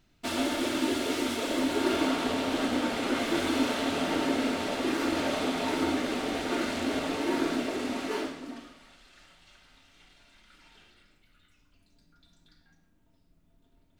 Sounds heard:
toilet flush, domestic sounds and home sounds